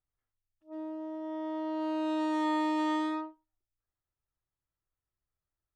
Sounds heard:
wind instrument and woodwind instrument, musical instrument, music